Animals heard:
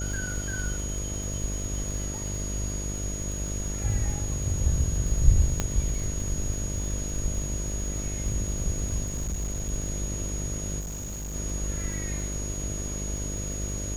Long-tailed Manakin